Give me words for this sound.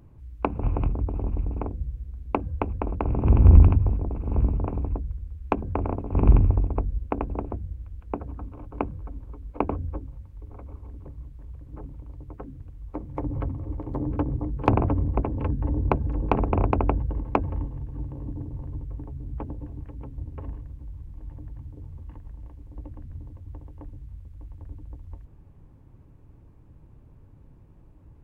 A stereo contact-microphone-recording of hitting a wire with a stick. The mics are mounted about two meters apart on a 50 meter steel-wire hanging over a marsh in the forest. The recording has some coarse compression, but otherwise uneditet/processed. Beware of high bass!